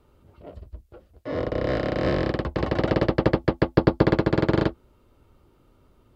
balloon movement sounds
balloon sounds that were created by moving and squeezing a rubber balloon.
Piezo->Piezo Buffer->PCM M10.
bag, balloon, flexible, handling, movement, noise, noises, piezo, recording, rub, rubber, rubbing, squeak, squeaks, strain, tension